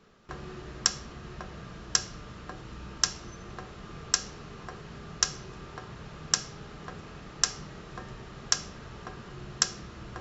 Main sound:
valve